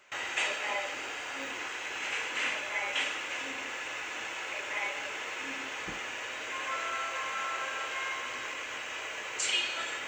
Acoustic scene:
subway